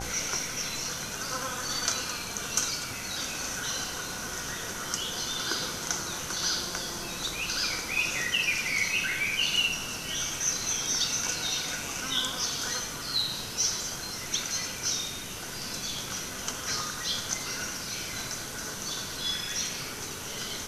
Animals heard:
Apapane, Hawaii Creeper, Iiwi, Red-billed Leiothrix